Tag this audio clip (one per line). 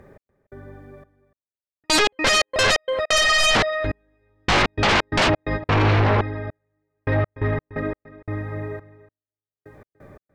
baseball
crowd
engage
football
hockey
pleaser
socker
sports
teaser